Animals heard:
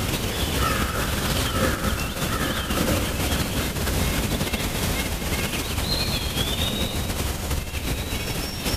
American Crow, Black-throated Green Warbler, Eastern Wood pewee, Red-breasted Nuthatch, Scarlet Tanager